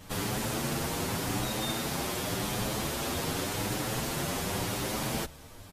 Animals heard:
Black-capped Chickadee, Blue Jay